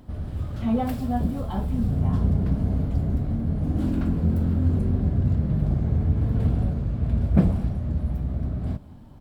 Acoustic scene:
bus